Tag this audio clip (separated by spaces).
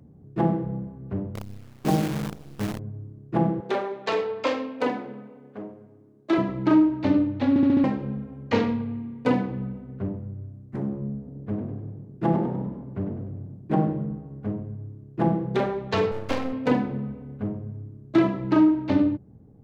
music short glockenspiel strings sneaky cartoon plucked Pizzicato song mischief mischievous